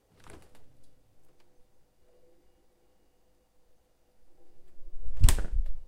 Recording of a fridge door opening and closing with humming of the fridge when door is opened.